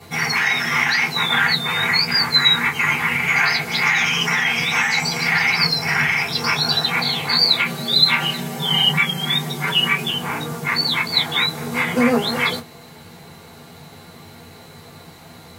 20060326.marshes.morningchorus.02
marsh ambiance in the morning, including frog croaks, several species of birds singing (serins, coots, crested larks, etc) and insects. Filtered and amplified. Rode NT4> FelMicbooster>iRiverH120(rockbox) / ambiente de marisma por la mañana con croar de ranas, and diversas especies de pajaros (verdecillos, fochas, cogujadas...) Filtrado y amplificado